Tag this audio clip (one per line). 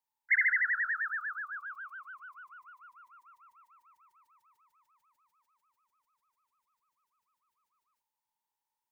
frequency-modulation
low-pass
lowpass
oscillator